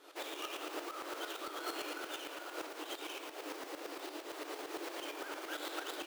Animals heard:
American Crow, Red-eyed Vireo